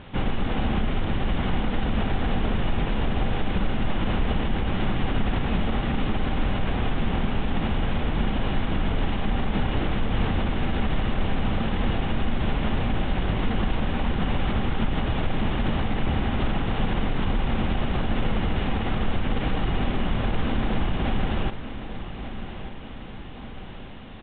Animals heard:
Black-throated Green Warbler